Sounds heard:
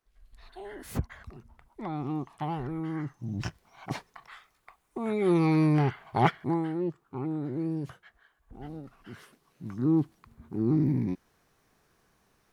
dog, domestic animals and pets, animal